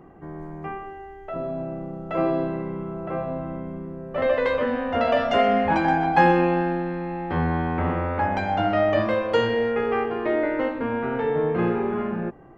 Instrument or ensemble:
solo piano